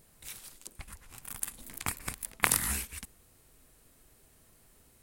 Queneau manip carton 02
grattement sur un carton alveolé